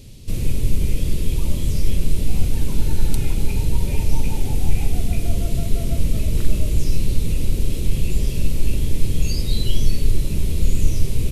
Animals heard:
Orange-billed Nightingale-Thrush, Tropical Screech-Owl